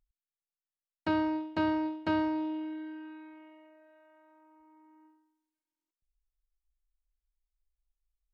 D Sharp Piano